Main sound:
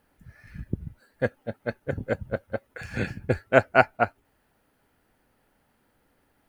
laughter